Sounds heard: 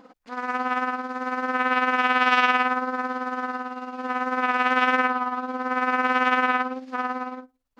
trumpet, brass instrument, musical instrument, music